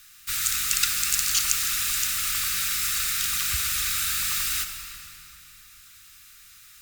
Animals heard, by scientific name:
Poecilimon ebneri